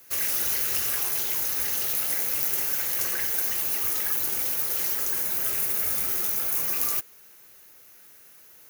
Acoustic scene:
restroom